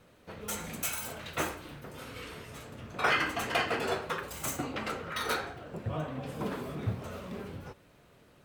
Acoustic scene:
restaurant